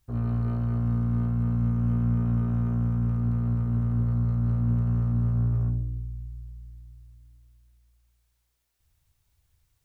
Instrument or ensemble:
contrabass